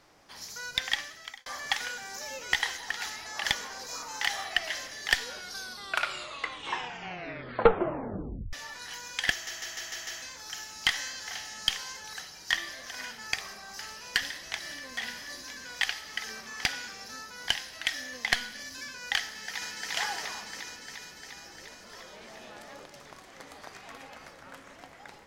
Bastoners de Terrassa
A group of bastoners performing stick-dance accompanied by a gralla through the strees of the district (passacarrer). Sounds of steps, voices, clapsticks and small bells attached to the ankles of their costume. Recorded during the main festivities of Sant Andreu district, 30 nov 2013. Zoom H2.
bastoners, bells, clapsticks, dance, gralla, sonsstandreu, stick